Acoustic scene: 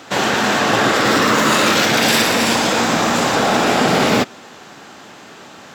street